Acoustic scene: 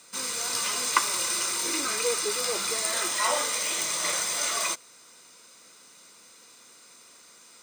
restaurant